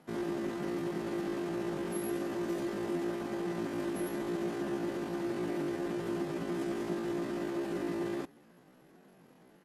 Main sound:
pump